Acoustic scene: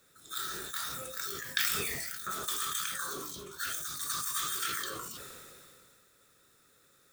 restroom